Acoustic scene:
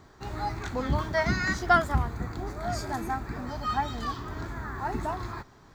park